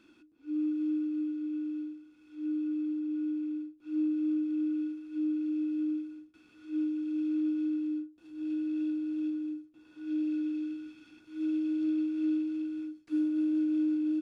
Jones Natural SomeWater
The sound of blowing on one of the "Jones Naturals" bottles, about a fourth full of water.